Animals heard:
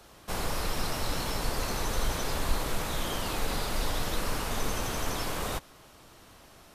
Mountain Chickadee, Yellow-rumped Warbler